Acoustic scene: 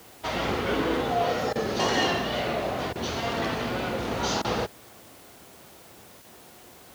restaurant